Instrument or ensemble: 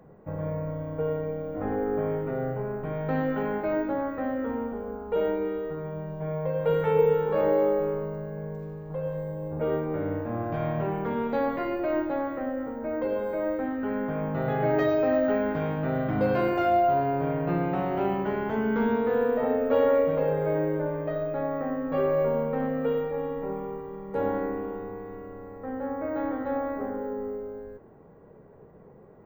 solo piano